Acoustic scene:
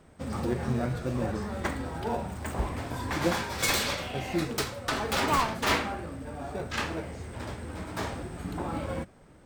restaurant